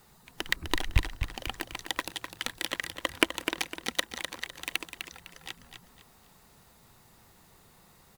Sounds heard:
rain, water